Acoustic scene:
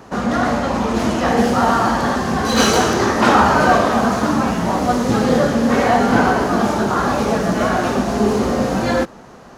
crowded indoor